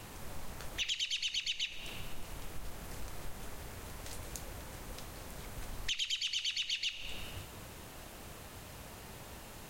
American Robin (Turdus migratorius) alarm call.